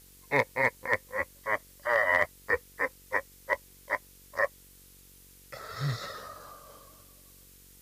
low laugh
low male laugh